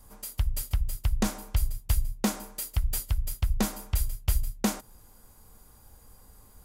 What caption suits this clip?
Rock - Funk drum loops @ 88 bpm
Drum loop in funk-rock style, 4/4 signature with a cicle of 7 on 8
drum, funk, loop